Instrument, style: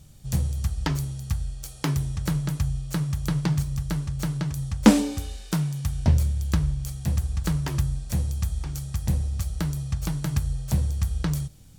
drum kit, jazz